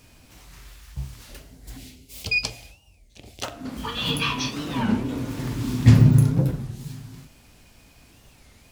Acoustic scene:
elevator